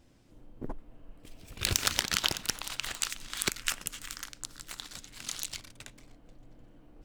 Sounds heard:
crumpling and crinkling